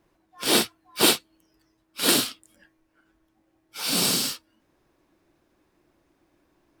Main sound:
sniff